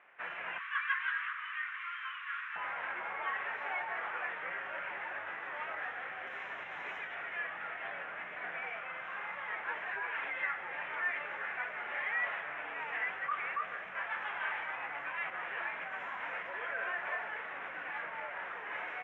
street corner outside club busy people, cars pass wet
people, corner, wet, outside, busy, club, cars, street, pass